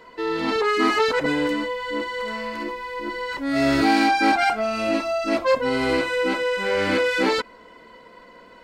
Accordion-music-clean
A melancholy short piece of accordion music.